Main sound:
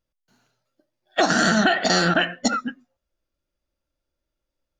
cough